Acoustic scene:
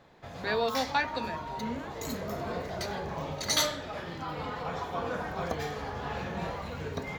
restaurant